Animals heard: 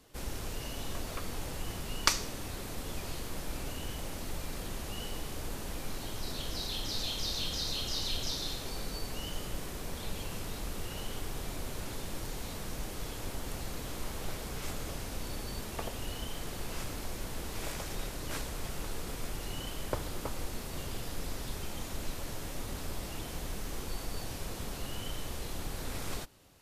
Black-throated Green Warbler, Ovenbird